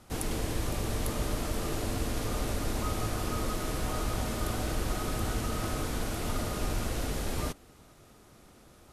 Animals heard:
Canada Goose